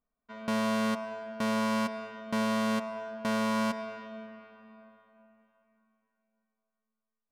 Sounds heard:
alarm